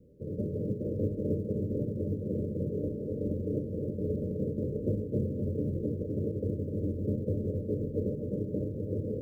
Rain on Sheet Metal 1
1 of 5. Close mic'd raindrops on a window air conditioner. Narrow stereo image. Some distant street noise. Try layering all five or panning them to surround channels.
Rain, sheet-metal, car